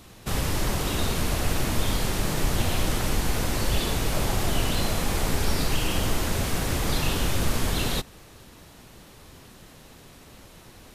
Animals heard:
Red-eyed Vireo